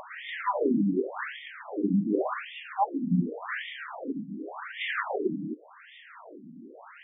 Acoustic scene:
restaurant